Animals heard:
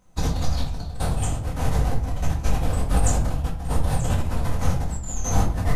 Ovenbird, Tufted Titmouse